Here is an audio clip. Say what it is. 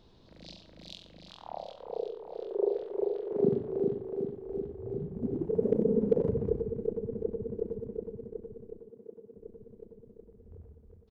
ESERBEZE Granular scape 11
This sample is part of the "ESERBEZE Granular scape pack 1" sample pack. 4 minutes of weird granular space ambiance.